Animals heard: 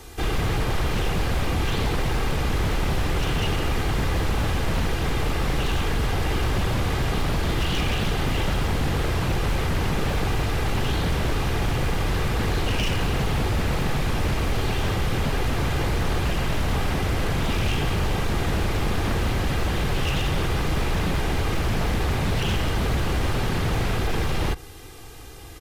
Ovenbird, Red-eyed Vireo